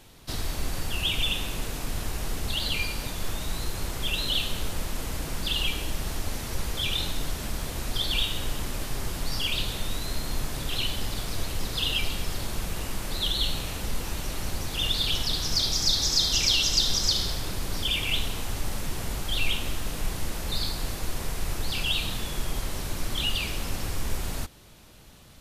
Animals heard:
Black-throated Green Warbler, Eastern Wood pewee, Ovenbird, Red-eyed Vireo, Yellow-rumped Warbler